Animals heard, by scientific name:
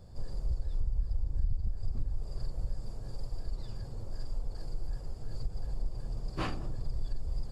Neocurtilla hexadactyla